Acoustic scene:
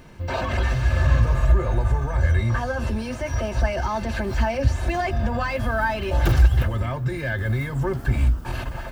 car